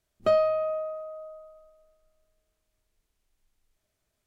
2 octave d#, on a nylon strung guitar. belongs to samplepack "Notes on nylon guitar".
d, guitar, music, note, nylon, string, strings